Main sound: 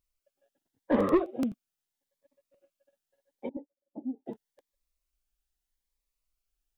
throat clearing